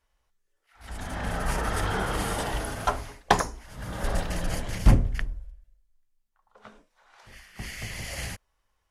20180225 Sliding door
door, recording